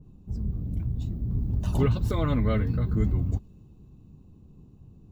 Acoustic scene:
car